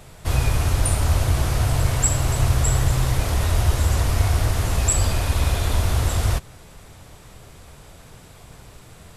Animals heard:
unidentified bird